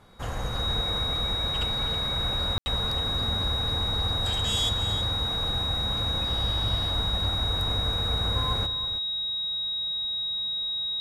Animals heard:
Canada Goose, Common Grackle, Downy Woodpecker, Red-winged Blackbird, White-breasted Nuthatch